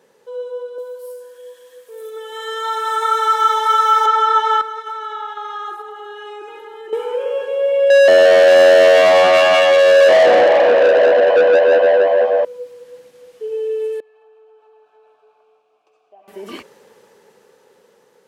Cango Caves guide sings
The guide at the Cango Caves in the Cango Valley, South Africa, sings in the enormous cave known as the Cathedral.
Cango-caves, cave, cavern, echo